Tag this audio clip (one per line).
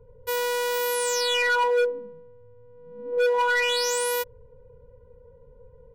annoying
bee
buzz
fly
oscillating